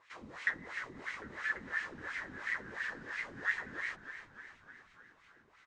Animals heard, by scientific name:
Boana bischoffi